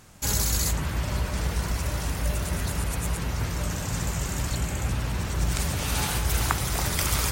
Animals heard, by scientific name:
Chorthippus biguttulus